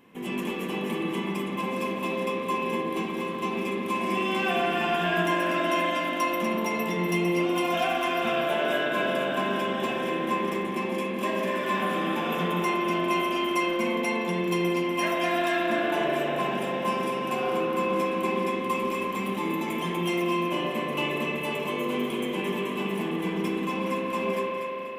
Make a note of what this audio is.
Kora + vocals in NYC Subway
Recorded in a subway station, with an iPhone 6, 10 ft away. This guy plays at various stations, namely Bedford Ave and Union Square (NYC). He's got a very lively playing style and is always a joy to listen to. I want to get better recording equipment for next time.